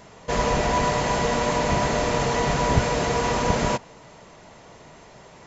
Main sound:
fan